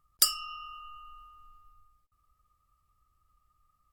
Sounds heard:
chink and clink, glass